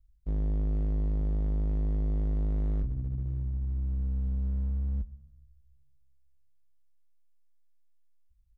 War of the worlds Tripod horn
Heya! This is my rendition of a War of the Worlds Tripod's horn heard close-up. It's loud, but it's the only way I could find to get the desired distortion effect. Enjoy!